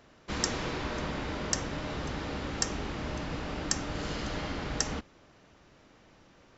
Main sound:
valve